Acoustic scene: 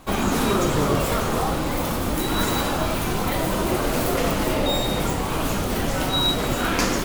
subway station